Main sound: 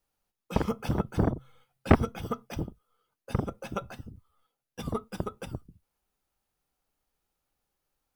cough